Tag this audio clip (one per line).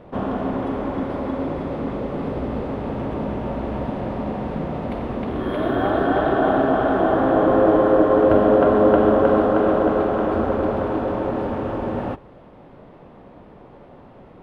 brains
flesh
gore
gross
horror
soundscape
spaghetti
squelch
sticky
zombie